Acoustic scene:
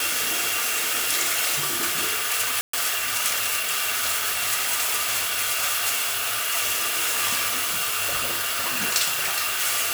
restroom